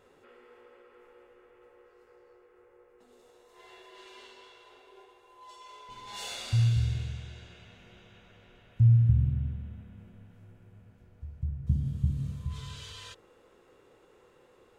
drum effect
Whole Drumset recorded in stereo with 2 Neumann KM184.
The Drummer makes strange noises with his set...
chimes, drums, effect, noise, toms